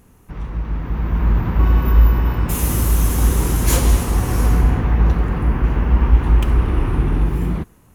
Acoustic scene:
residential area